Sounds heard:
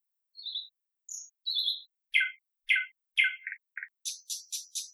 chirp and tweet, bird vocalization and bird call and bird song, bird, wild animals, animal